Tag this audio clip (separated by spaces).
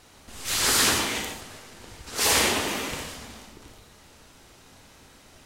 clothes clothing cotton curtain curtains structure synthetic textile texture